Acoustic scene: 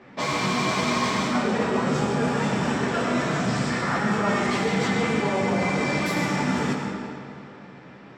cafe